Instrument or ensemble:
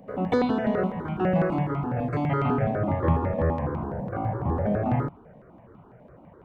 solo piano